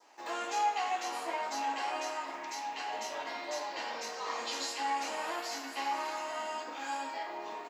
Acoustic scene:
cafe